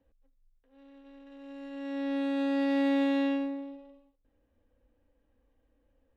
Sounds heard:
bowed string instrument, musical instrument, music